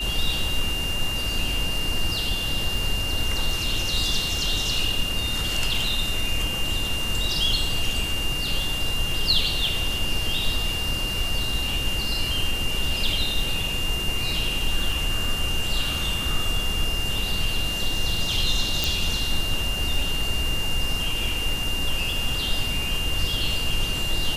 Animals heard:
Blackburnian Warbler, Blue-headed Vireo, Hermit Thrush, Ovenbird, Red-breasted Nuthatch, Red-eyed Vireo